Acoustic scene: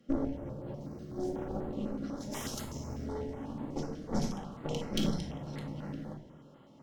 bus